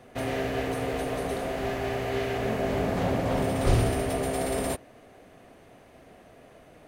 the sounds of a commercial greenhouse. the windows and sunshades are connected to electric motors by chains and the motors are connected to heat and light sensors inside the greenhouse.
two separate sets of movements here, separated by a minute or so of greenhouse ambience.
this really makes me think of a string section tuning up, although possibly a string section from hell.